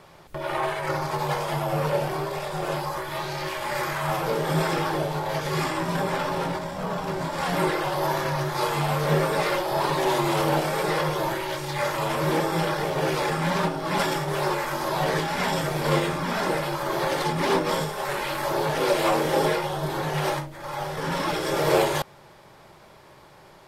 Sound of the leather of the hand drum.Recorded with a Zoom H1.
drum, hand, stick